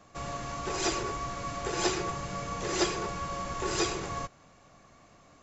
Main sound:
slide rail